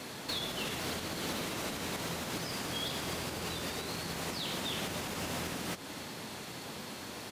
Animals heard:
Blue-headed Vireo, Dark-eyed Junco, Eastern Wood pewee